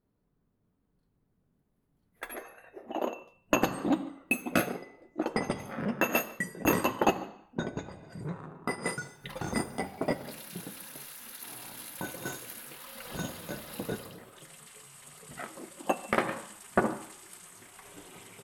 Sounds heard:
cutlery dishes, running water